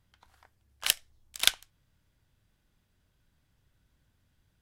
gun click1
recording of a bb pistol reloading- it may be useful to someone but it does have a certain 'plastic' quality to it.